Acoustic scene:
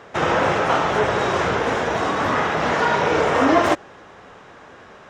subway station